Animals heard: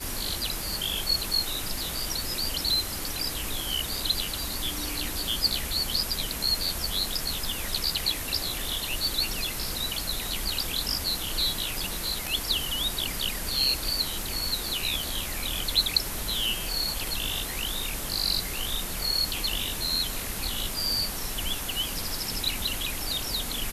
Eurasian Skylark